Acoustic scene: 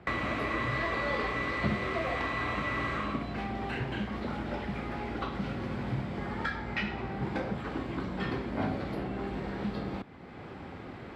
cafe